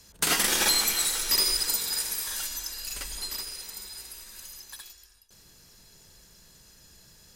dishes dropped onto hard stone floor
This is a sound described in the "Dr. Discord" scene of "The Phantom Tollbooth" by Norton Juster: "whole set of dishes dropped from the ceiling onto a hard stone floor". I needed it for a play so I created this sound.
Sounds I used to create it:
dishes, discord, phantom, stone, doctor, hard, dr, tollbooth, floor, dropped, ceiling